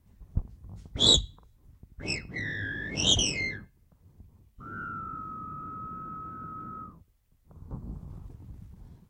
Recording of breathing in plastic tube.